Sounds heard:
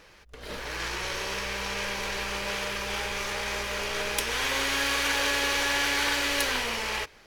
domestic sounds and home sounds